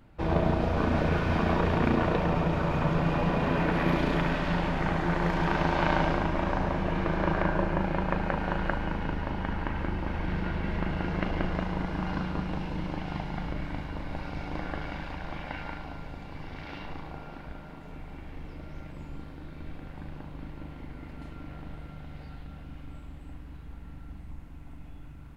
Helicopter Flyby, Distant, A
Raw audio of a helicopter taking off from a nearby field hidden behind some trees, hovering for a moment above the trees (with the sound no longer muffled), before flying away from the recorder. The helicopter was roughly 100 meters away.
An example of how you might credit is by putting this in the description/credits:
The sound was recorded using a "H1 Zoom recorder" on 8th October 2017.
distant, flyby, helicopter